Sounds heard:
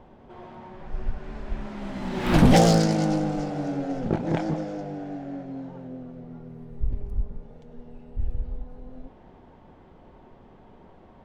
race car and auto racing, accelerating and revving and vroom, car, motor vehicle (road), vehicle, engine